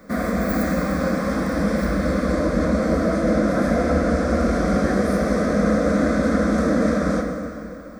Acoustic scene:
subway station